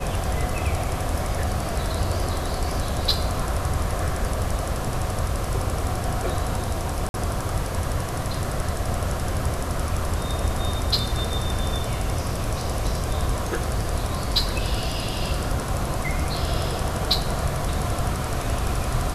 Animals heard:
Red-winged Blackbird, Song Sparrow